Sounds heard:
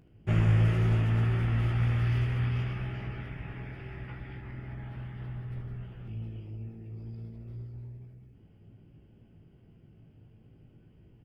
truck, motor vehicle (road), vehicle